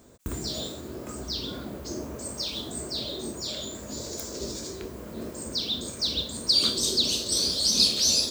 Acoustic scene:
park